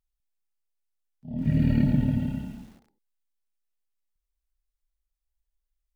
A lion growl (not real of course, but it sounds real!).
If you enjoyed the sound, please STAR, COMMENT, SPREAD THE WORD!🗣 It really helps!